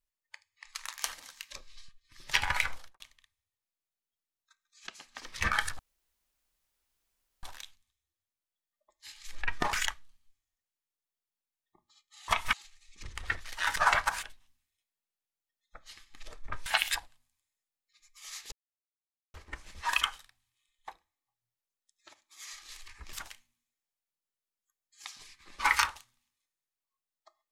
Flipping a book